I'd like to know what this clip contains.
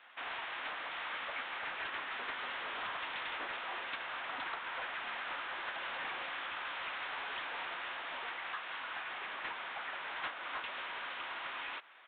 Inside a sailboat (wind speed 17kn)
Sailing from Spain to Canary islands in October with a 12 meter yacht. Wind speed was around 17 knots. I positioned the recorder under deck. Nice creaking :) Recorded with an Olympus LS-12 and a Rycote wind shield.
splash, creak, sail, field-recording, sailing, water, ocean, waves, surf